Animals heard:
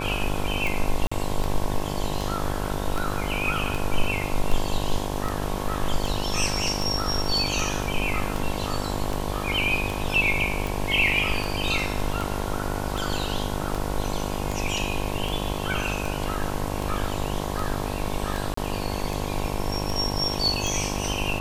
American Crow, American Robin, Black-throated Green Warbler, Eastern Wood pewee